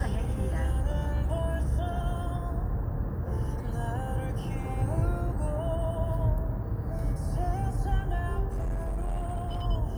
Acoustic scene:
car